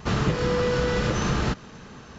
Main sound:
slide rail